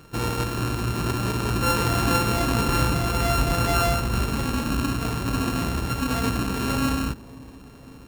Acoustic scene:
subway station